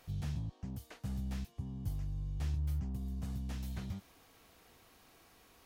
Vexst SoFunky 11OBPM New BasSiE Again, Amigo
A beat with a very funky bassline. Just fooling around more with VEXST's wonderful snares.